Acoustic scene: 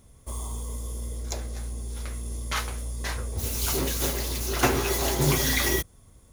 kitchen